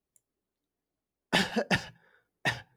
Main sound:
cough